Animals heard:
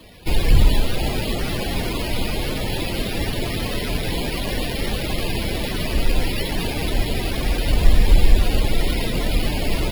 Hawaii Amakihi